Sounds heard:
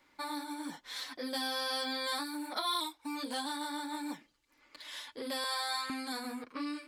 female singing, singing, human voice